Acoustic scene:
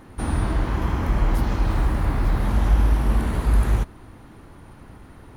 residential area